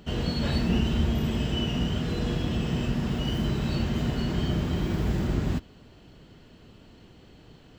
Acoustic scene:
subway